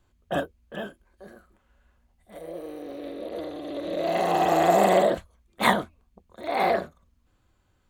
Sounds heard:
growling, animal